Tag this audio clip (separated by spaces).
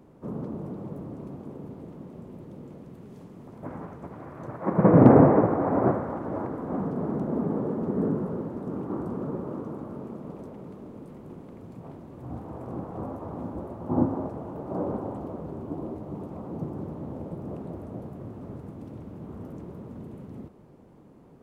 rain thunder hail lightning